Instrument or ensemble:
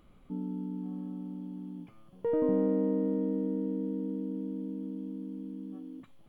electric guitar